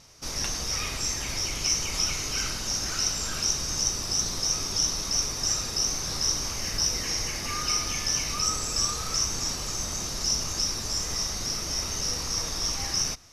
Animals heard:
Blue-gray Saltator, Cinereous Tinamou, Screaming Piha, Undulated Tinamou, White-winged Becard